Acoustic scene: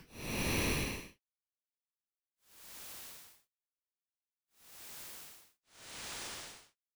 car